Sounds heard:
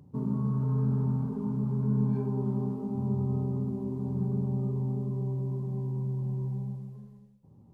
singing, human voice